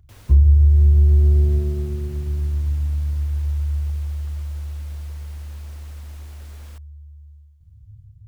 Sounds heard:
bowed string instrument, musical instrument, music